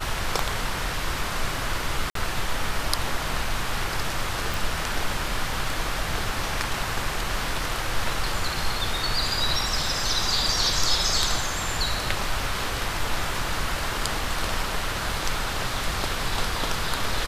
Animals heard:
Ovenbird, Winter Wren